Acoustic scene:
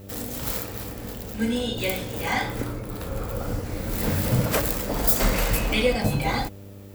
elevator